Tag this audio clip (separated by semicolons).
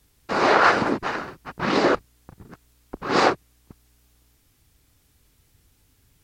ambient; contact-mic; perception